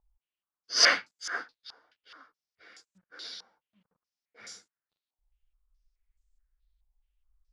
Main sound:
sniff